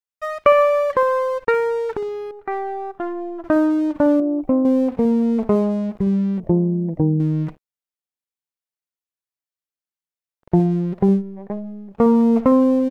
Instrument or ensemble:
electric guitar